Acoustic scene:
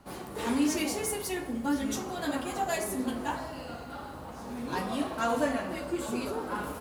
cafe